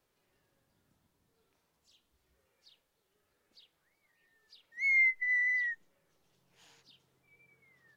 Cockatoo Chatter 03
Recorded with an Rode NTG 2 shotgun and Zoom H2. A chatty cockatoo
Animal, Cockatoo, Hiss, Parrot, Screeches, Vocalisations, Whistles